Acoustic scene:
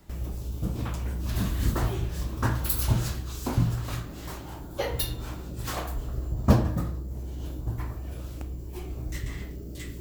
elevator